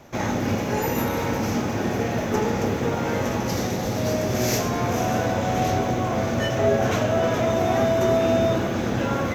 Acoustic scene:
crowded indoor